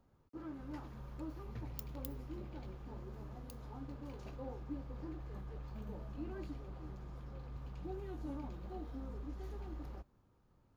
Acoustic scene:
crowded indoor